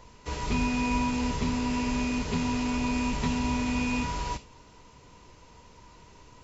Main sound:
slide rail